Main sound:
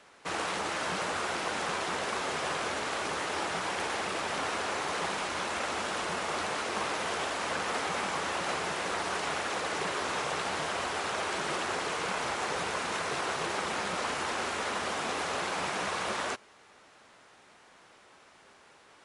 stream or river